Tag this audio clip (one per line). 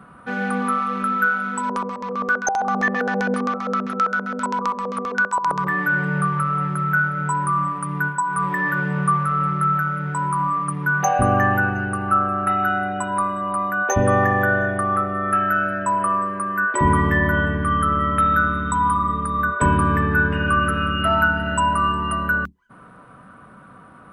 snow
Christmas